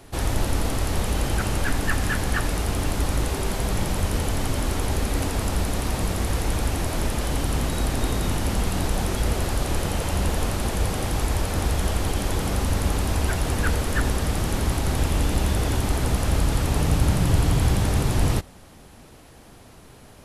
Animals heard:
American Robin